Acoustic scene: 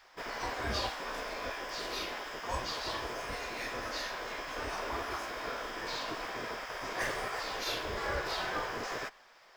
residential area